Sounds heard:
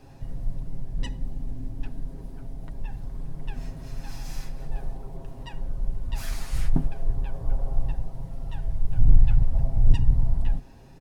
wind, bird, wild animals, animal